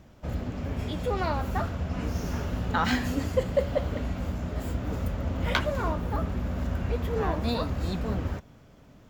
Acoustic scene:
restaurant